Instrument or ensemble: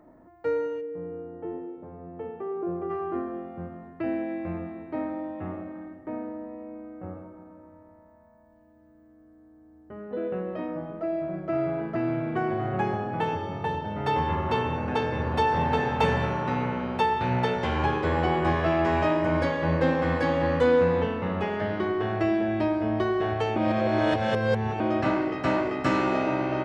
solo piano